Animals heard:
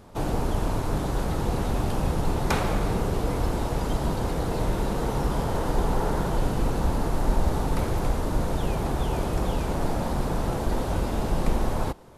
Northern Cardinal